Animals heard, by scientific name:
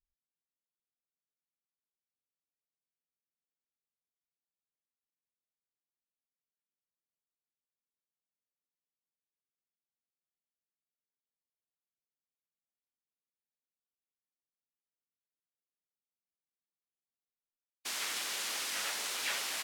Chorthippus mollis